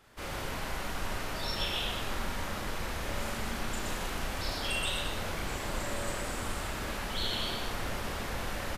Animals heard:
Blackburnian Warbler, Red-eyed Vireo